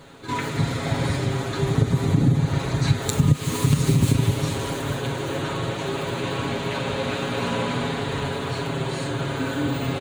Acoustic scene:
street